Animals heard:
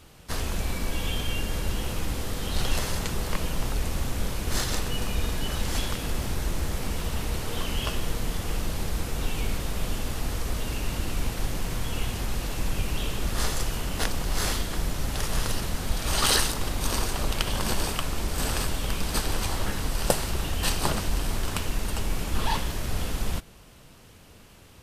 Hermit Thrush, Red-eyed Vireo